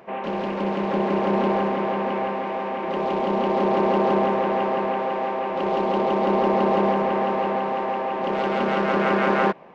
Post apocalyptic spice for your sampler made by synthesis and vivid imagination.
texture, dark, glitch, electronica, deep-pinto-persppectives, pad, noise, drone